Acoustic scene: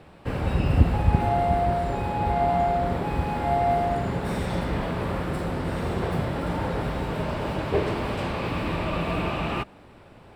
subway station